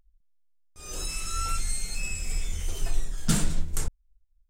Squeaking doors
The sound of squeaky elevator doors closing
closing, Creak, door, Squeaking